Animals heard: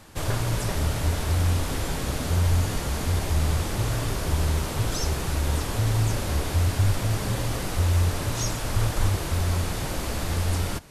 unidentified bird